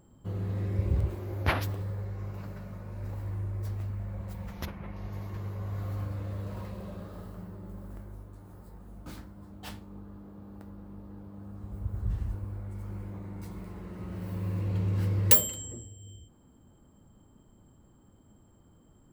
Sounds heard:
footsteps, microwave